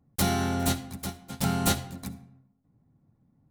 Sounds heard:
guitar, plucked string instrument, musical instrument, music